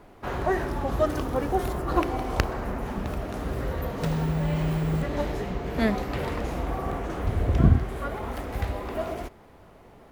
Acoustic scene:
subway station